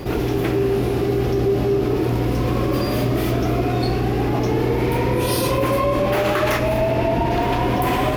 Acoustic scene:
subway